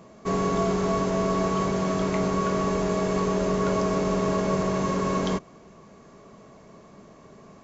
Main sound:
pump